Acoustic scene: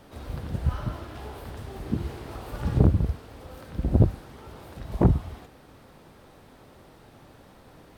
subway station